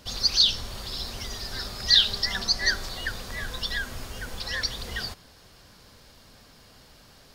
short toed eagles
Short toes eagles are occasional visitors to us here near our home in the hills of Andalucia, Spain. In this case there are three circling above the adjacent hill. I consider myself luck to get this recording...as they are normally too high to pick up the calls clearly, and even with the small bird chatter in the foreground, was pleased with the results. Can do better tho ...watch this space!:)
circaetus-gallicus, culebrera, eagle, eagle-call, eagle-cry, short-toed-eagle